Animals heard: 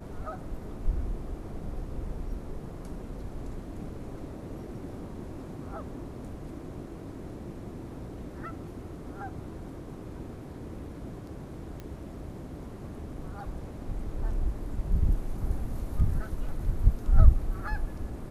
Canada Goose